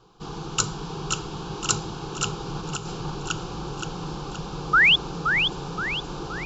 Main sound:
valve